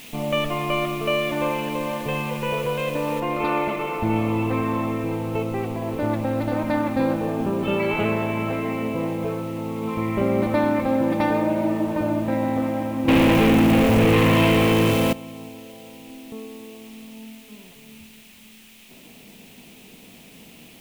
Road to purple sky - Guitar Loop
Created with Studio One, my electric and western guitar.
Loop for game, film and other. I hope it'll be useful)
open, Atmosphere, metallic, searching, Suspense, loop, background, cinematic, film, pizzicato, discreet, repetitive, strings, clipped, movie, loopable, minor, plucked, guitar, slow, Spooky, muted, melancholic, Ambient, repetition, subtle, dreamy